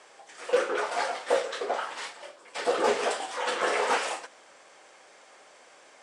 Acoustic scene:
restroom